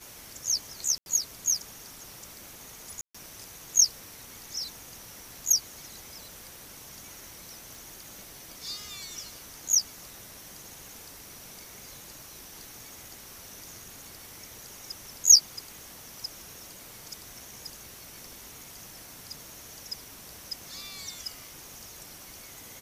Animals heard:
Hadada Ibis, Western Yellow Wagtail